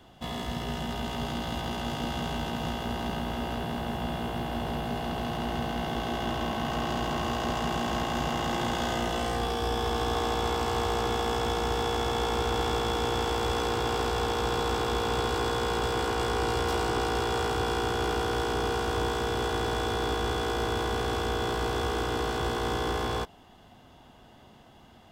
A noisy refrigerator